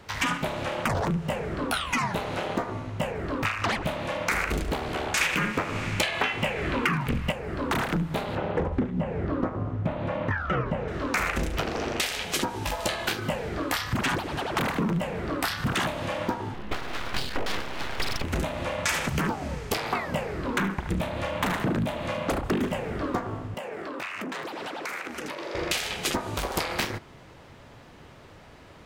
Spring theory
This drumloop is one of the strangest I've composed. It is done through Omnisphere and FL Studio 10. The sound that you hear is several long rubber-bands connected to a metallic Dumbek. The sound is further processed via FM synthesis. The FM depth and frequency is constantly randomized which leads to this sound's vibrating and warped feeling. This sound came out of a lucky accident. I was looking for something entirely different. When I'm testing new waveforms I have 4 quarters laid down so I can hear the sound as soon as it is loaded. So when I heard that the note FL played had a certain rhythmic property then I had to exploit the sound to the fullest. This is the result!